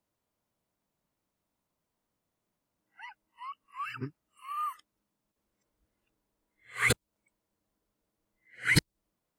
Wounded coughing
a moan for your hurt person needs
dying, groan, moan, wound